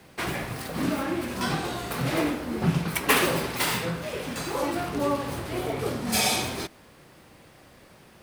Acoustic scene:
crowded indoor